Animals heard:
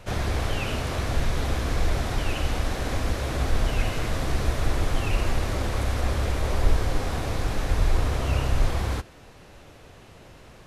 Baltimore Oriole